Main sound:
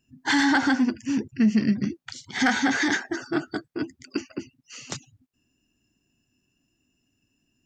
laughter